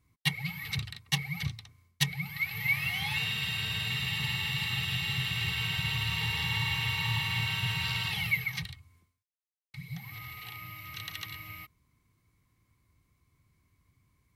motor servo 3d printer 3d cutter industrial robot machine mechanical robotic factory
Recording of various movements with contact mic on the cutting head.